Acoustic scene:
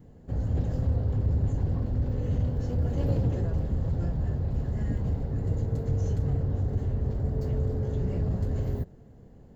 bus